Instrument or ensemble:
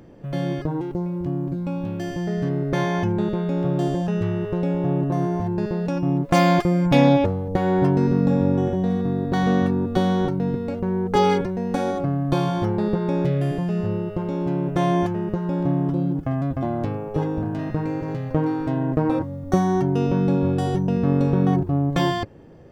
acoustic guitar